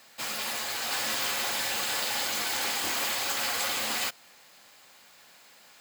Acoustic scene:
kitchen